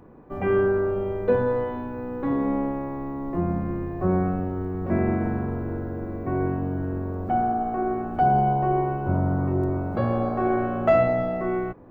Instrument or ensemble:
solo piano